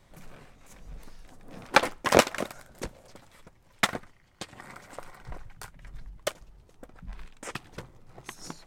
Old skateboard being ridden on concrete driveway with faint birds and voices in the background. Go get Creating!